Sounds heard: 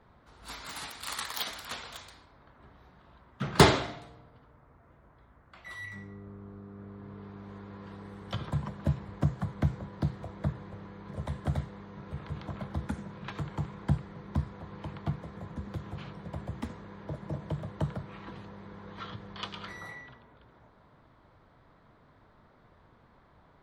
keyboard typing, microwave